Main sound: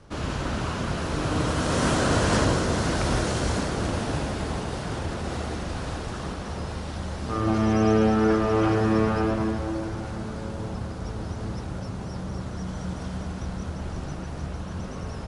waves